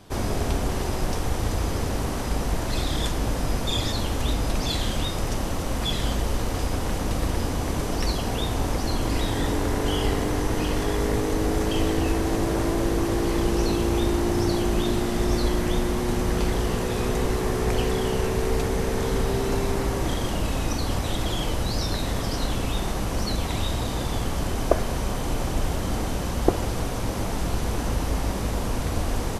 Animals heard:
Boat-billed Flycatcher, Cabanis's Wren